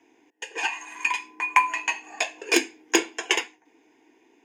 Sonido realizado para el final de la materia Audio 1, creado con foley, editado con reaper y grabado con Lg Magna c90
HouseSounds, Audio1, Reaper